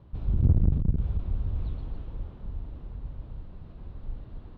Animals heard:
Eurasian Skylark